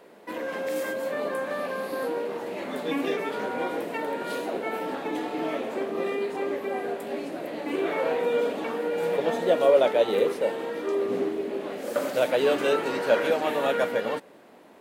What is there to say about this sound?
sidewalk cafe ambiance, with some talk (in Spanish) and music from a clarinet performer. Recorded near Calle Larios (Malaga, S Spain) using OKM mics into PCM-M10 recorder